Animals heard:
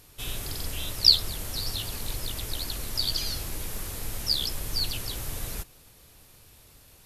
Eurasian Skylark, Hawaii Amakihi